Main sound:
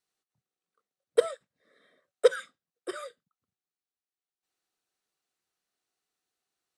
cough